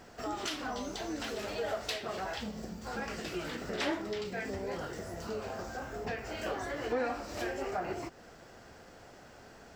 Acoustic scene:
crowded indoor